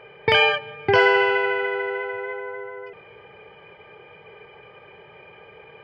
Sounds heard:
electric guitar, guitar, plucked string instrument, musical instrument, music